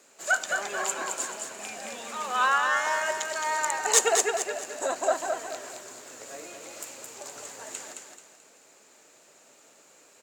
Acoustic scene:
park